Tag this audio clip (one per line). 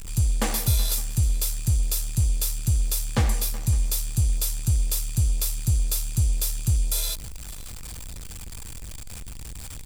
drum
loop
trip-hop
120-bpm
jazz